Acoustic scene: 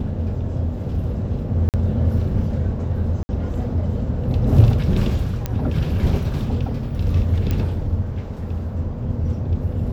bus